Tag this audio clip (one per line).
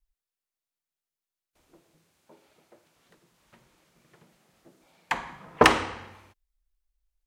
bedroom
close
house
knock
wood